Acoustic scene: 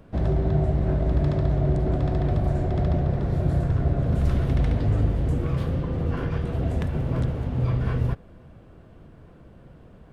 bus